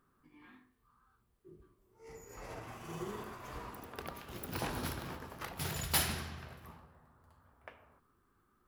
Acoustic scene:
elevator